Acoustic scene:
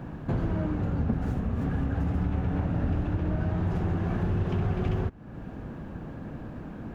bus